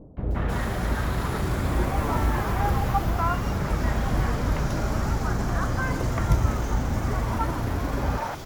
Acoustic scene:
residential area